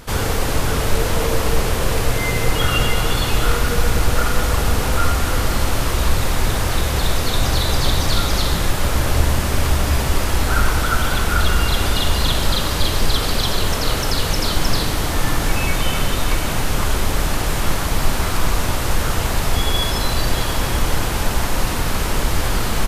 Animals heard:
American Crow, Hermit Thrush, Ovenbird